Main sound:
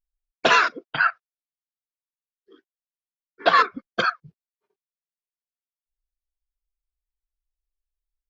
cough